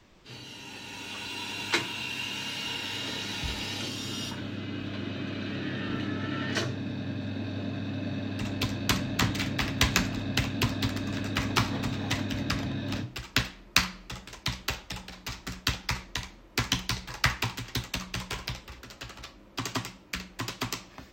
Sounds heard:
coffee machine, keyboard typing